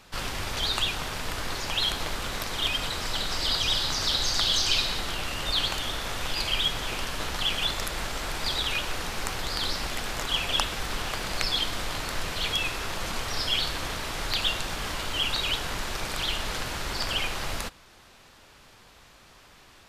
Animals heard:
Ovenbird, Red-eyed Vireo